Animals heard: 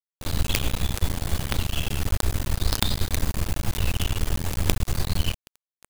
Hermit Thrush, Red-eyed Vireo